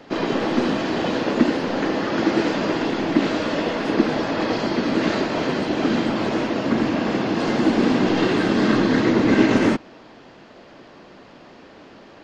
Freight Train Passing By
This is about 2 minutes total. It is of an approaching long freight train passing about 100 yards away in it's entirety. Train was doing around 45 mph. There are NO other background sounds, no traffic, no crossing alarms, no street noise, no airplanes, no people, etc. There are three diesel electric locomotives in the front, then about a mile of freight cars, then one diesel electric locomotive "pushing" from the rear (it almost sounds like a jet engine!). Recorded alongside the tracks in open west Texas desert! Recorded using a Panasonic DVX200 with a Rode shotgun mic & deadcat. Audio extracted from the video file.
locomotive, rail, passenger-train, railway, railroad, train